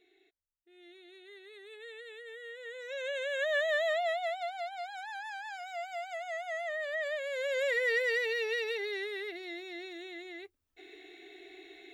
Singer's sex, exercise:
female, scales